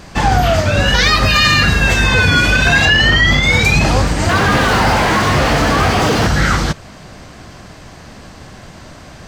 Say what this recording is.
carrousel atraccio carrer sant adria ,sant andreu
carrousel a la festa major de sant andreu del palomar